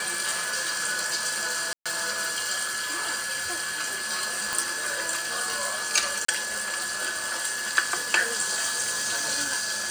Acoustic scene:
restaurant